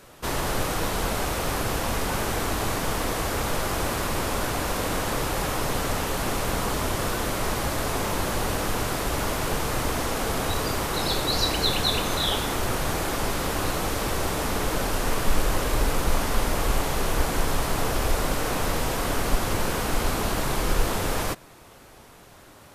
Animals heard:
Fox Sparrow